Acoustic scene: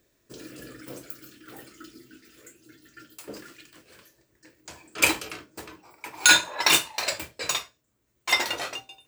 kitchen